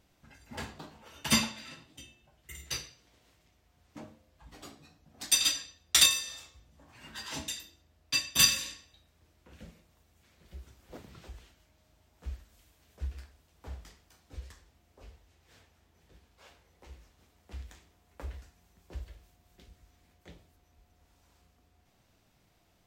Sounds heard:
cutlery dishes, footsteps